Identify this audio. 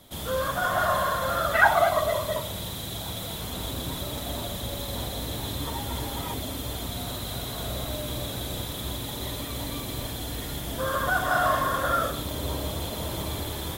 Gravado às 06:00 da manhã no quintal de uma casa em uma cidade pequena.
(Recorded at 6:00 am in a little town)
Galo contando, grilos e um peru.
Gravado com celular Samsung Galaxy usando o App "Tape Machine Lite".
(Recorded with Samsung Galaxy using "Tape Machine" App for Android)
16 bit
Mono